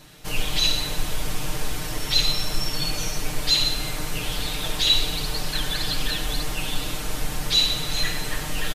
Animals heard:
American Robin, Black-throated Green Warbler, Common Yellowthroat, Red-eyed Vireo